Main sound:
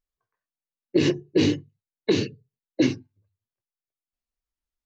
throat clearing